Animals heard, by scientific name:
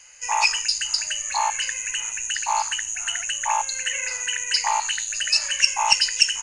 Dendropsophus minutus, Dendropsophus nanus, Leptodactylus podicipinus, Physalaemus albonotatus, Scinax fuscovarius